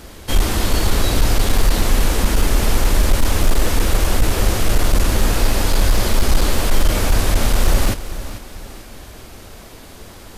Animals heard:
Hermit Thrush, Ovenbird